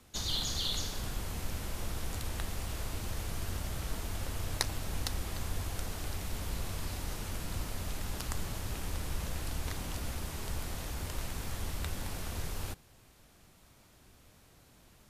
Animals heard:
Black-throated Blue Warbler, Ovenbird